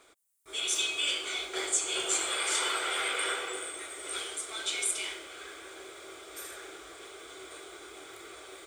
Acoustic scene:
subway